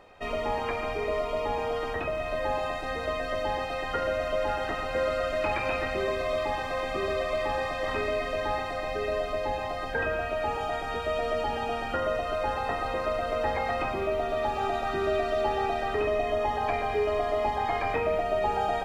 Calming Background Music Orchestra
Genre: Calming, Orchestra
This one is old and unfinished.
piano, music, background, orchestra, string, relaxing, calming